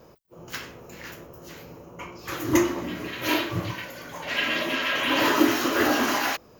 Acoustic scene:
restroom